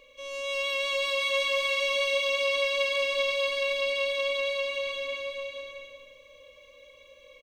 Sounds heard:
bowed string instrument, musical instrument, music